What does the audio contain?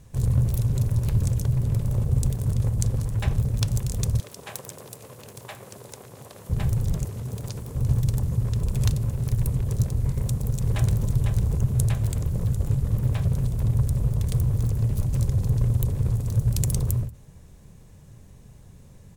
foley,fireplace,burning,crackling,wood,flame,expanding,heated,metal,tension 02 M10
Sound of a heated metal fireplace making expansion torsion sounds. Subtle metal hit sound.
fireplace, element, design, pressure, torsion, expanding, friction, field-recoridng, foley